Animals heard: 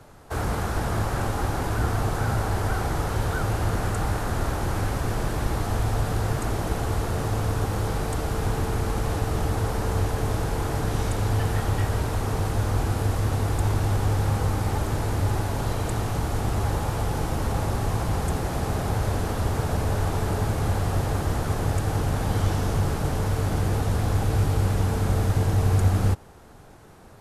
American Crow